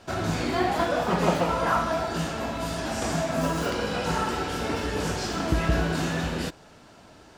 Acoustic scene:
cafe